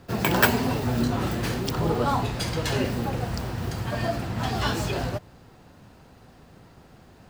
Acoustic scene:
restaurant